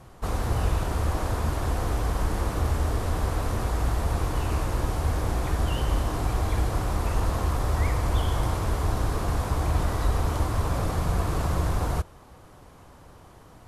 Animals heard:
Gray Catbird